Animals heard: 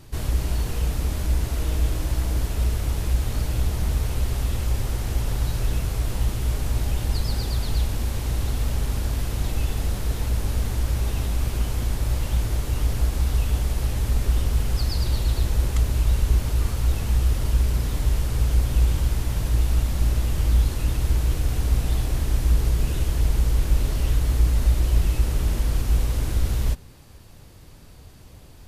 American Goldfinch, Red-eyed Vireo